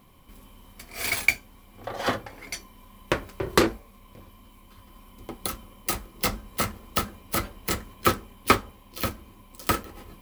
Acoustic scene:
kitchen